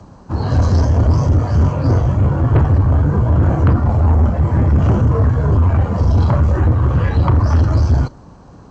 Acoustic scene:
park